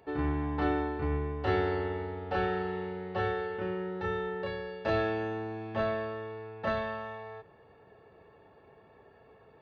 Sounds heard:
piano, keyboard (musical), musical instrument, music